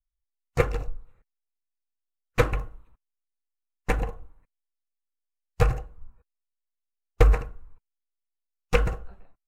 dropping a longboard on a carpet floor
MUS152, carpet, dropping, floor, longboard